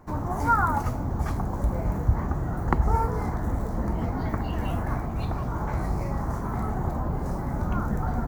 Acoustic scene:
residential area